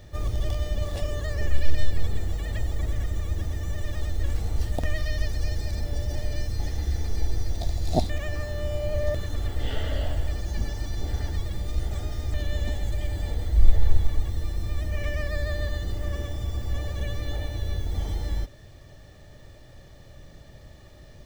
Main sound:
mosquito